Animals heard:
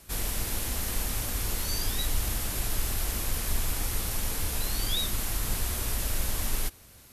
Hawaii Amakihi